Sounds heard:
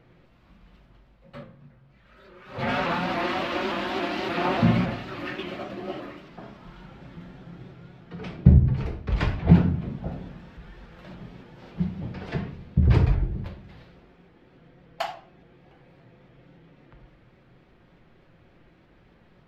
door open close, light switch, toilet flushing